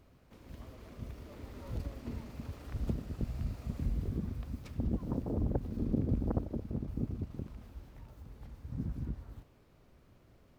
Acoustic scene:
residential area